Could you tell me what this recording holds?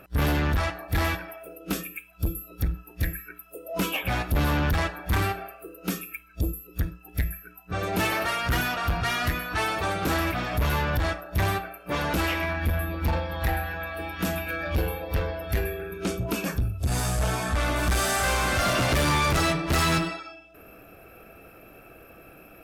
Agent (Intro Music)
ACTION, ADVENTURE, CINEMATIC, INVESTIGATE, MISSION, SPY